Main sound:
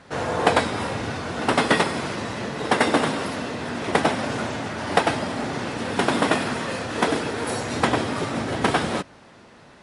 train